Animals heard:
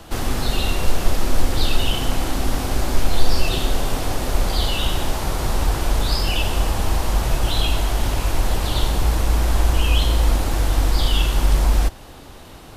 Red-eyed Vireo